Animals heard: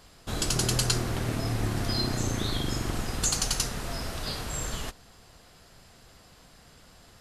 Orange-billed Nightingale-Thrush